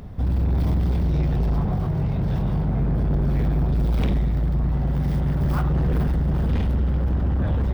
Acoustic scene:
bus